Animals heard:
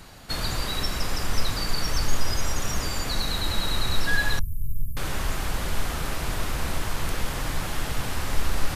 Blue Jay, Winter Wren